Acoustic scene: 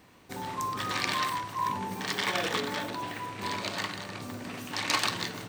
cafe